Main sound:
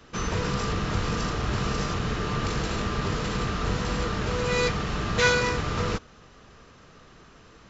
slide rail